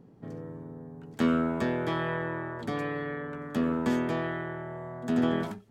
Flamenco Tune-Up
Flamenco guitarist tuning guitar between takes.
instrument, loop, strings, instrumental, guitar, stereo, flamenco